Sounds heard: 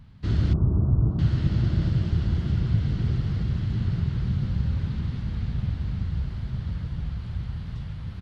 fixed-wing aircraft and airplane, aircraft, vehicle